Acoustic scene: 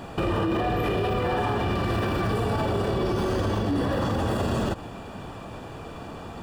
subway station